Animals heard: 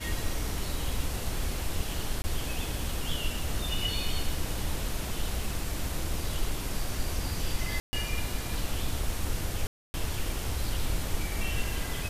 Red-eyed Vireo, Scarlet Tanager, Wood Thrush, Yellow-rumped Warbler